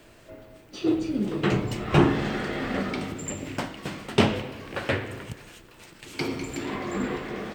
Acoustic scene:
elevator